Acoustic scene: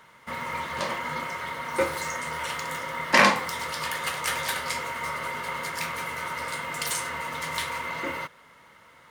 restroom